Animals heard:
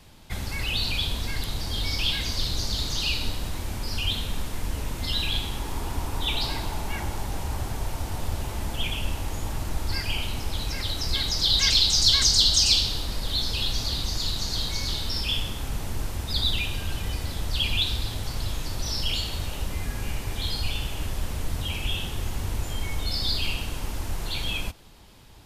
Ovenbird, Red-eyed Vireo, White-breasted Nuthatch, Wood Thrush